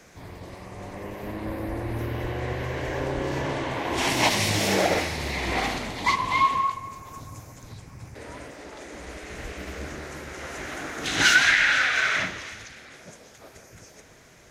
abrupt stopping car with squealing tyres on 'wet ground'. recorded: Nokia N8, datareduced, stereo but not coherent stereo.